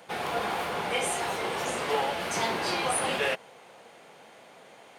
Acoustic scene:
subway